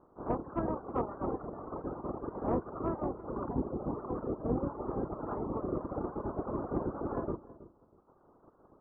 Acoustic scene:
park